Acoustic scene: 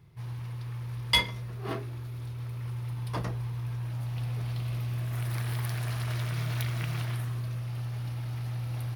kitchen